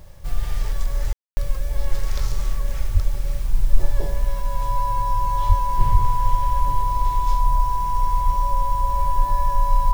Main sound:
mosquito